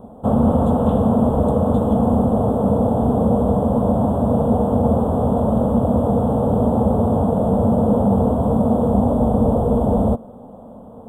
skyline city roar rumble urban from 3rd floor balcony +little rattles nearby Montreal, Canada
urban, skyline, Canada, Montreal, balcony, rumble